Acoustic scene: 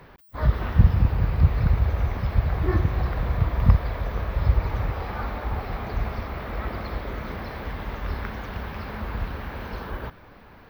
park